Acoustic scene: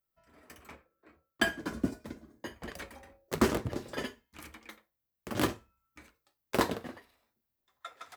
kitchen